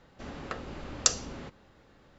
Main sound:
valve